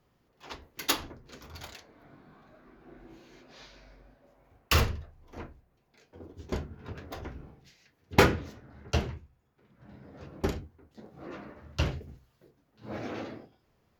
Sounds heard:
wardrobe drawer open close